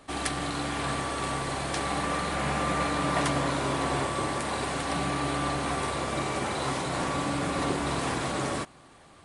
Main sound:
lawn mower